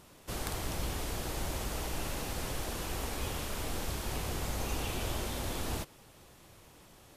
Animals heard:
Black-capped Chickadee